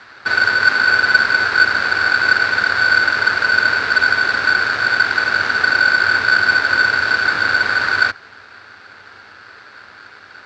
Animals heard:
Black-throated Green Warbler